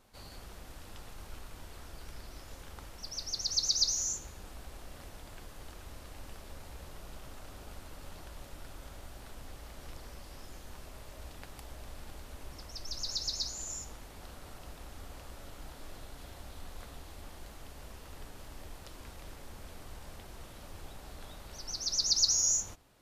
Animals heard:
Black-throated Blue Warbler, Ovenbird